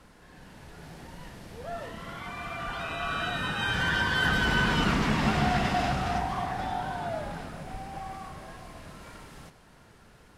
Roller Coaster Screams, A
A pass-by of screams from the roller coaster "Expedition Everest" at Disney's "Animal Kingdom" theme park. The passengers appear to be quite frightened. The ride has a waterfall on its side, which can be heard as a white noise hiss on the left.
An example of how you might credit is by putting this in the description/credits:
The sound was recorded using a "H1 Zoom recorder" on 9th August 2017.